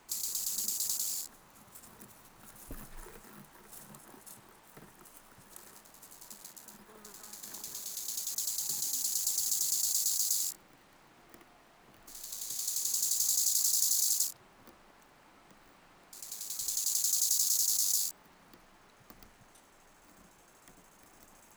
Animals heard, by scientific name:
Chorthippus biguttulus